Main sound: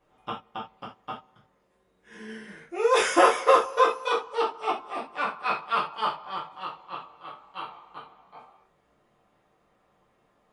laughter